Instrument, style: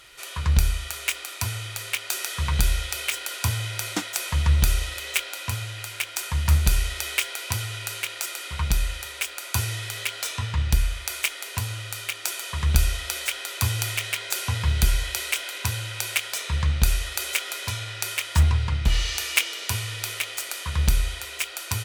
drum kit, latin